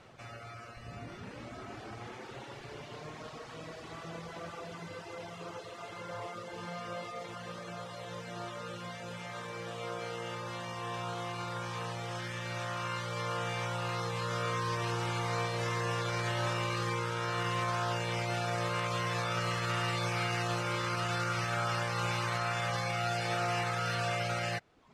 Random Siren Ambience
This is a Synth of a 500AT 10/12 Port, 500AT 9/12 Port, and a Fantasy 500AT 8/10 Port. All Sirens sound Alert in an All-Clear Simulation.